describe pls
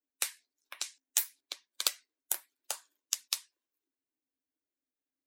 popping bag
Popping plastic bag
aplastar, bag, ballon, bolsa, pl, plastic, pop, popping, stico